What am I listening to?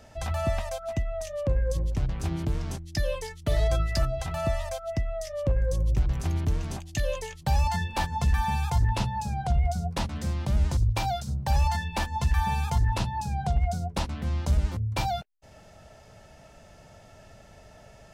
Fun music created with Soundtrack Pro
Music created with Soundtrack Pro. Do whatever you want with it!